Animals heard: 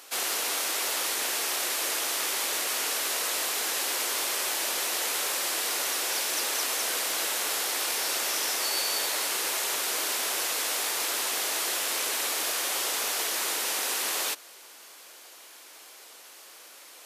Black-throated Green Warbler, Blackburnian Warbler